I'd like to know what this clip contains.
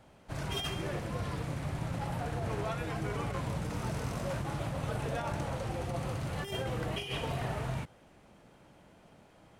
street Haiti active could be market steps people3 +motorcycle engines idle
street Haiti active could be market steps people +motorcycle engines idle